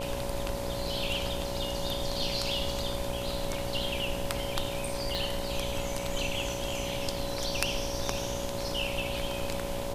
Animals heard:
Black-and-white Warbler, Black-throated Blue Warbler, Ovenbird, Red-eyed Vireo